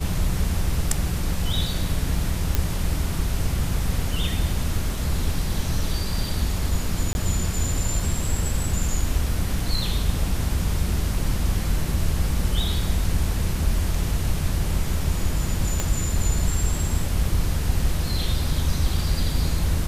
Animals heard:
Black-throated Green Warbler, Blue-headed Vireo, Golden-crowned Kinglet, Ovenbird